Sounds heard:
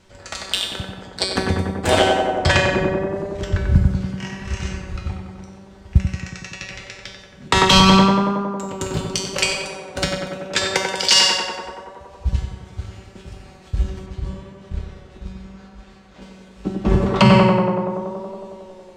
door open close, footsteps, keychain, window open close